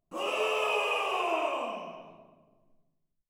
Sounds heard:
screaming, yell, human voice, shout